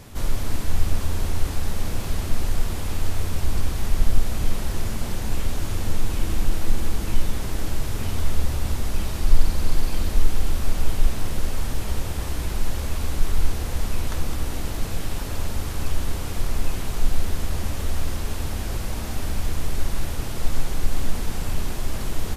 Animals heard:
Pine Warbler